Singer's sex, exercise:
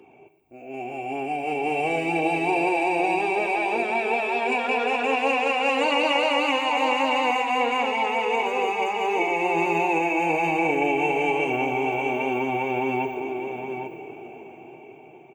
male, scales